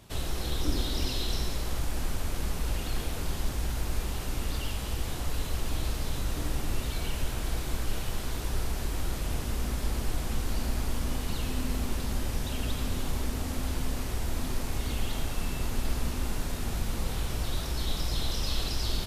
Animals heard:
Ovenbird, Red-eyed Vireo